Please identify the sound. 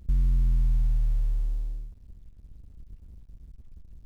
some 808 i made in serum.
sorry but i dont know the key.